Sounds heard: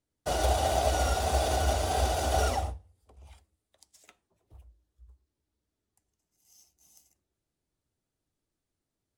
coffee machine